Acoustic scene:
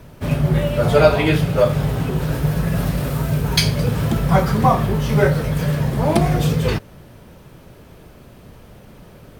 restaurant